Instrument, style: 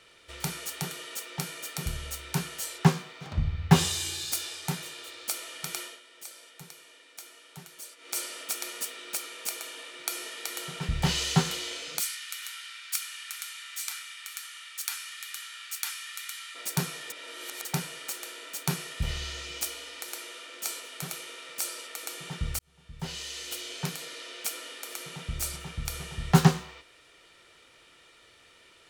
drum kit, jazz